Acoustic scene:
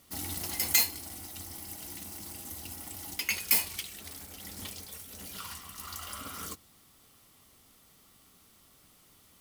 kitchen